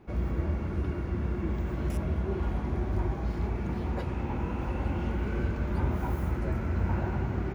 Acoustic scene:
subway